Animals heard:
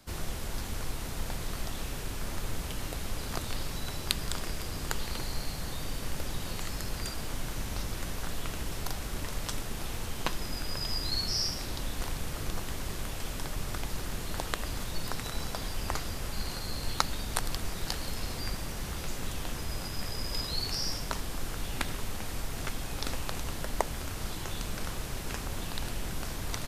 Black-throated Green Warbler, Red-eyed Vireo, Winter Wren